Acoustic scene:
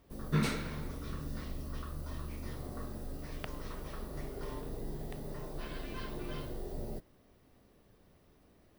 elevator